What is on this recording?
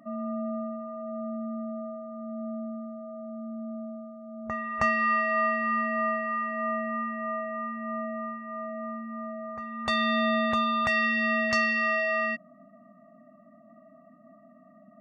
Himalayan Singing Bowl #122
Sound sample of antique singing bowl from Nepal in my collection, played and recorded by myself. Processing done in Audacity; mic is Zoom H4N.
ding, brass, clang, drone, tibetan, harmonic, bell, metallic, singing-bowl, strike, chime, bronze, ring, ting, meditation